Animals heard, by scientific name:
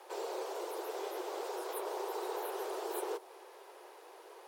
Caedicia simplex